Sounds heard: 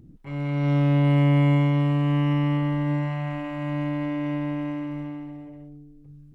bowed string instrument, musical instrument, music